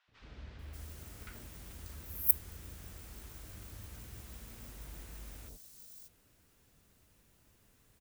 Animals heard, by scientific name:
Poecilimon affinis